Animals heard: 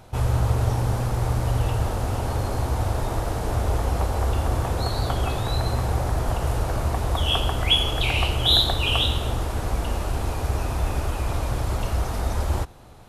Eastern Wood-Pewee, Scarlet Tanager